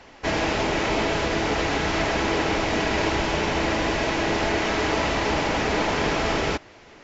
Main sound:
fan